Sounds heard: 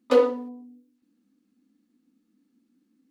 bowed string instrument, musical instrument, music